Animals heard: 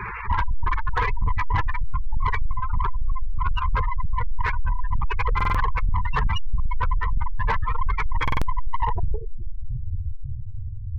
Ovenbird, Red-eyed Vireo